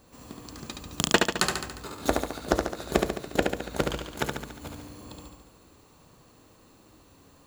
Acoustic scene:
kitchen